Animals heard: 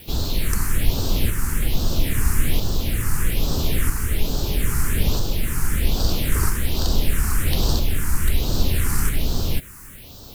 Black-throated Blue Warbler